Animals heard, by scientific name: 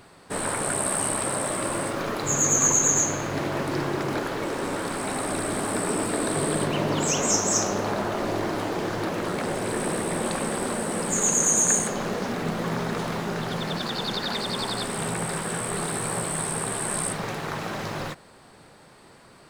Tettigonia caudata